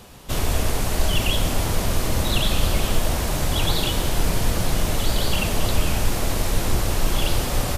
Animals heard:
Red-eyed Vireo